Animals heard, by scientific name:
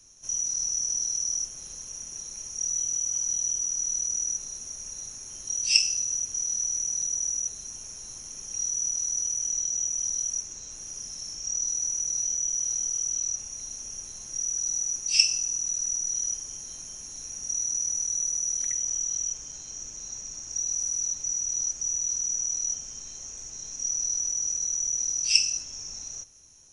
Dendropsophus minutus